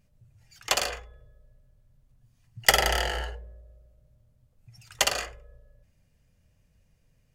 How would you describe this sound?
Bike kickstand being opened and closed